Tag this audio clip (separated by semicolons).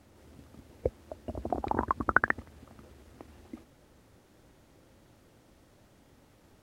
bubble; groan; liquid; stomach; guts; digestion; human; gurgle; intestines; body